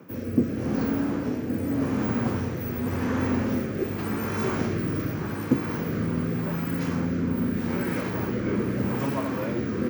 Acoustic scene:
bus